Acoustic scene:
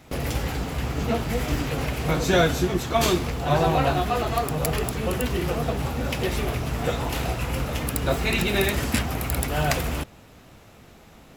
crowded indoor